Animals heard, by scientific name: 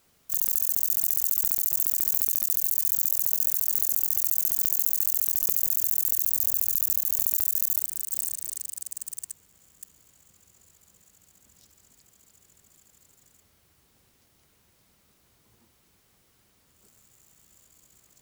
Conocephalus fuscus